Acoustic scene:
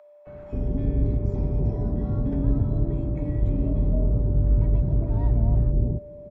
car